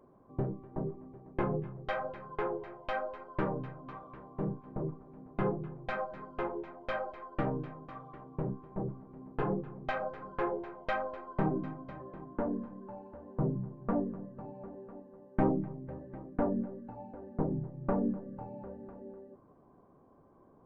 Easy techno 1
Simply techno synth, sounds loop, for your action game projects.